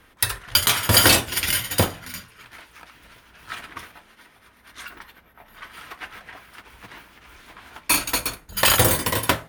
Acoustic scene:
kitchen